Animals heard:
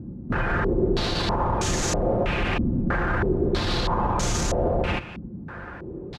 Red-eyed Vireo